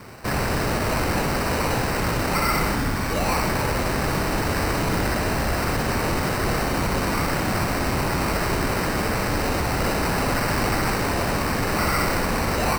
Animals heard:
Eastern Wood pewee, Ovenbird, Scarlet Tanager